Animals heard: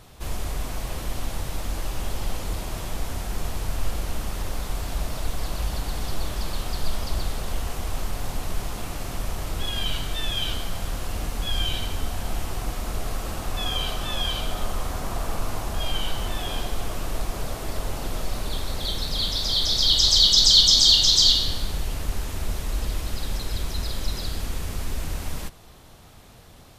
Blue Jay, Ovenbird